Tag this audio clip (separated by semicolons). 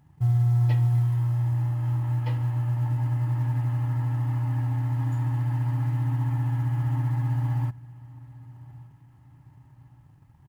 music152; kitchen